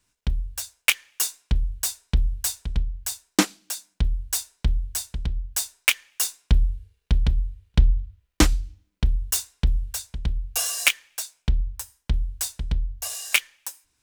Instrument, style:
drum kit, funk